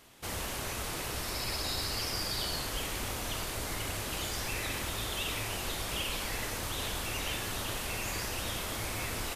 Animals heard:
Black-headed Grosbeak, Orange-crowned Warbler